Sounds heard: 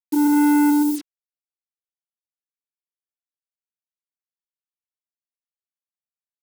bass guitar, guitar, plucked string instrument, musical instrument, music